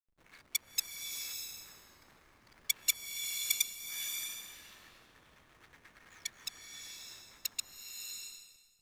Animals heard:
Long-toed Lapwing